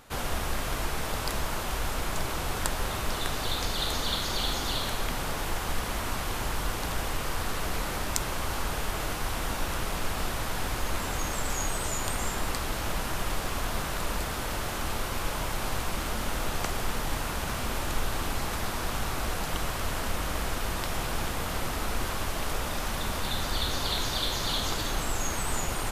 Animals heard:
Blackburnian Warbler, Ovenbird